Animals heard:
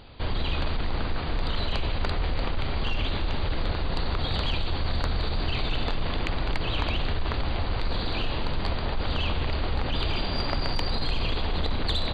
Black-throated Green Warbler, Ovenbird, Red-eyed Vireo